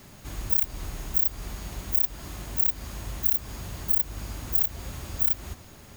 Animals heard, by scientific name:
Pterolepis spoliata